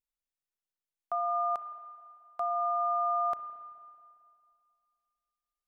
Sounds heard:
telephone, alarm